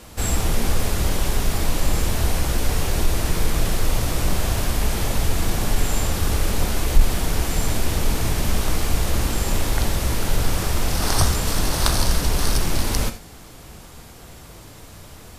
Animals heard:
Brown Creeper